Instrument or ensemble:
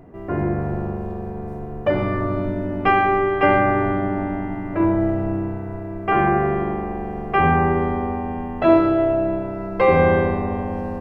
solo piano